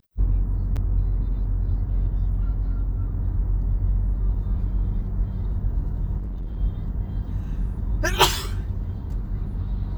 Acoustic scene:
car